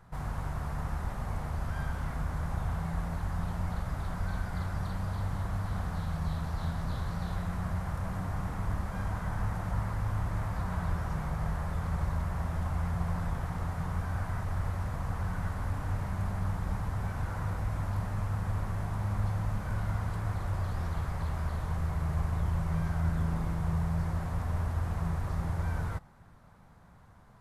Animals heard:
American Crow, Ovenbird